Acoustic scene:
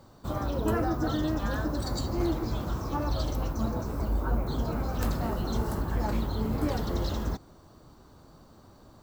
park